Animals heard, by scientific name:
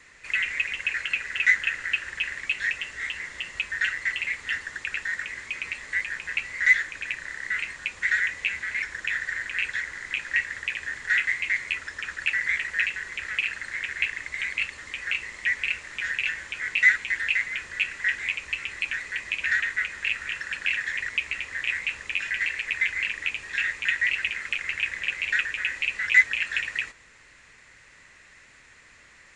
Boana bischoffi, Sphaenorhynchus surdus